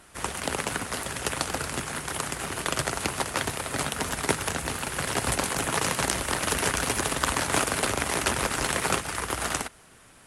Gentle rain sound
raindrops, rain-on-umbrella, sound-of-rain, drip, drops, water, rain, shower, raining, weather, gentle-rain-sound, dripping